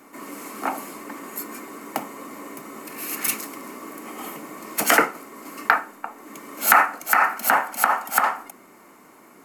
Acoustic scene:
kitchen